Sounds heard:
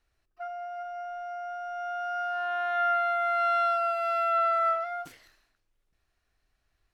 wind instrument and woodwind instrument, musical instrument, music